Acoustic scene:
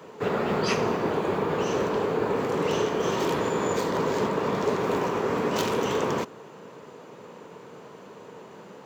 park